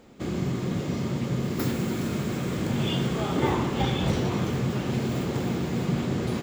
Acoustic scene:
subway